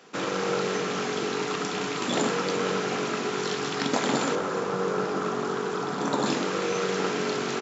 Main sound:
pump